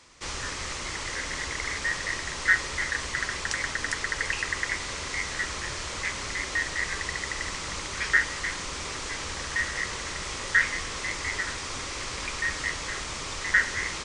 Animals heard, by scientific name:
Boana bischoffi, Sphaenorhynchus surdus